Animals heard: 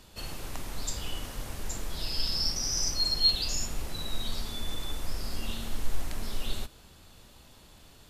Black-capped Chickadee, Black-throated Green Warbler, Red-eyed Vireo